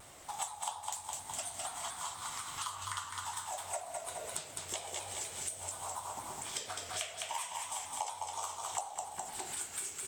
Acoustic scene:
restroom